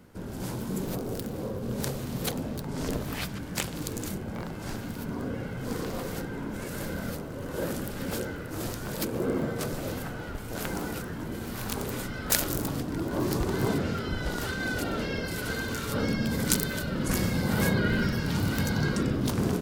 Walking on grass
OWI, barefoot, feet, footsteps, grass, steps, walk, walking